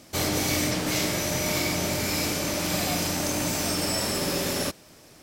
construction mini backhoe alley cuba